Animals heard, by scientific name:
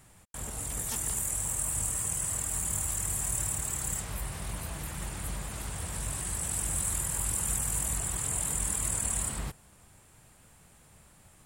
Tettigonia cantans